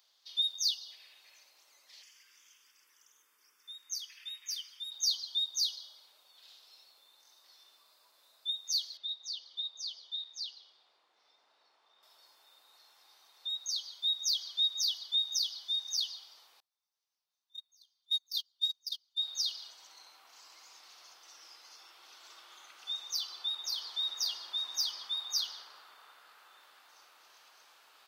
Morning birds spring may Omsk
birds, city, morning, Omsk, pcm-d50, Russia, spring